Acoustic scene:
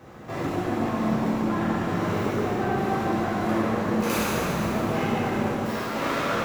crowded indoor